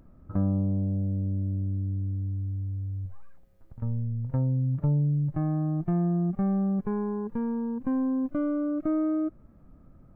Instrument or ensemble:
electric guitar